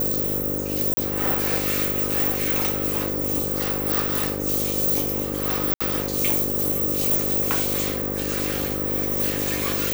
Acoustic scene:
restroom